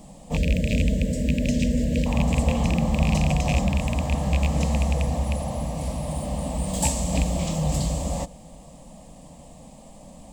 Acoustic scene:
bus